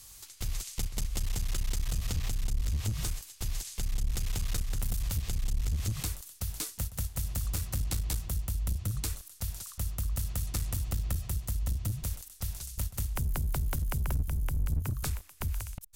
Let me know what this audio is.
Cloudlab-200t-V1.2 for Reaktor-6 is a software emulation of the Buchla-200-and-200e-modular-system.
2, 6, Emulation, Instruments, V1